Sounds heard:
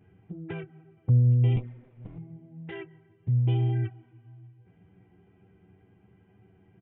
electric guitar, guitar, plucked string instrument, musical instrument, music